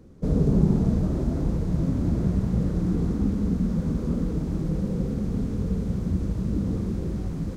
Fighter jet at night 09
File 9 / 10. F-16 Fighting Falcon flying low after midnight near Varde, in Denmark. F-16 pilots are practising dogfight and night flying all night through. This was cut out of a two hour long recording, there's a lot of wind at some points, but one definitely can hear the jets clearly. This lets you hear how it sounds when an F-16 passes by almost exactly over you. There's a good doppler effect and a nice depth to this recording.
Recorded with a TSM PR1 portable digital recorder, with external stereo microphones. Edited in Audacity 1.3.5-beta on ubuntu 8.04.2 linux.